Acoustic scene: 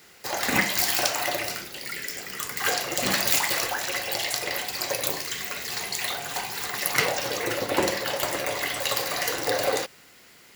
restroom